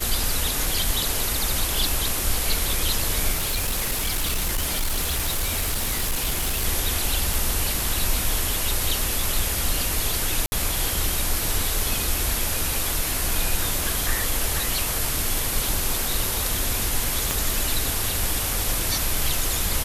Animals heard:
Hawaii Amakihi, House Finch